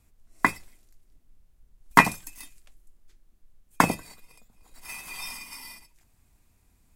Grosses briques2
two bricks rubbed against each other with some tick on.
bricks, big-bricks